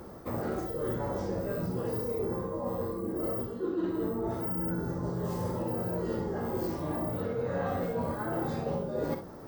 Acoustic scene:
crowded indoor